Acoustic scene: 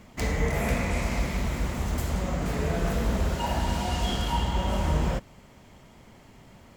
subway station